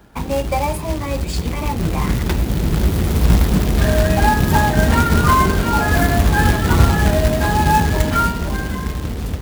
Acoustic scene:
subway